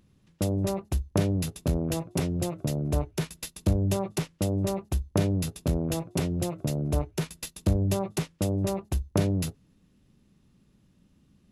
Bass loops 085 with drums long loop 120 bpm
beat, bpm, drum-loop, hip, 120, 120bpm, groove, bass, dance, groovy, loop, loops, rhythm, percs, funky, onlybass, drum, drums, hop